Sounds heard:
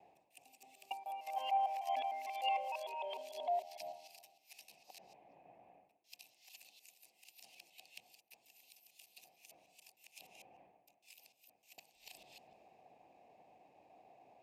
keychain, phone ringing